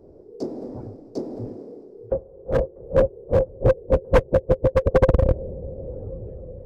short sms coin
short, coin